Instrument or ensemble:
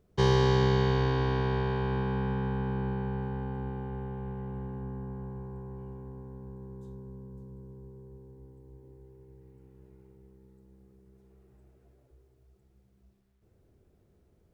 harpsichord